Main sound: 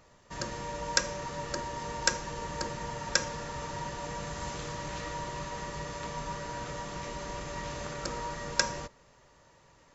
valve